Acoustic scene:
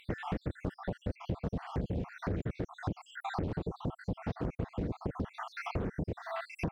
park